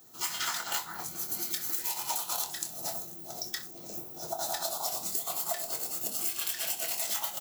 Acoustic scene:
restroom